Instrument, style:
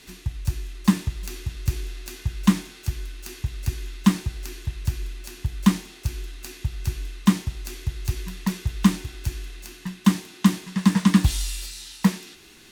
drum kit, hiphop